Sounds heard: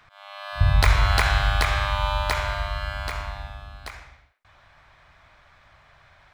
clapping, hands